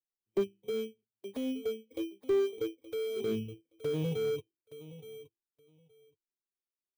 This is from a collection of my guitar riffs that I processed with a vinyl simulator.This was part of a loop library I composed for Acid but they were bought out by Sony-leaving the project on the shelf.